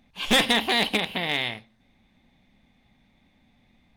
Hehehe - Laughter
A not-so-genuine laughter.
laughter, mad, happy